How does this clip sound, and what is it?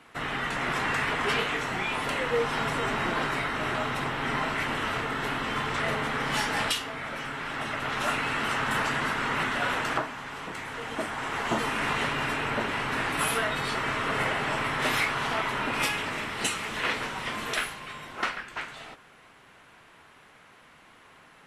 jeleniagora bus020710
02.07.2010: about 9.30. Sobieszow (Jelenia Gora district in the Low Silesia region in south-west Poland). in the bus between two bus-stops (Muflon and Urzad Celny) on the Cieplicka street.
jelenia-gora, punch-ones-ticket, steps, mzk, engine, voices, poland, noise, field-recording, bus-service, sobieszow, people, bus